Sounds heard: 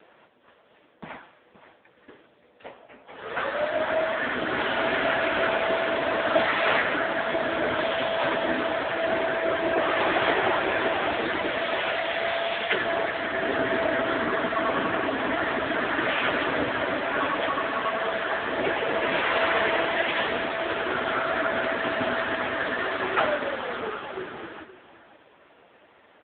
footsteps, phone ringing, vacuum cleaner